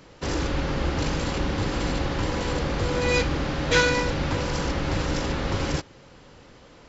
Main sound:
slide rail